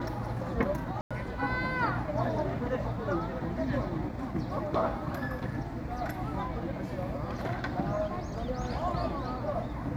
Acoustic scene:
park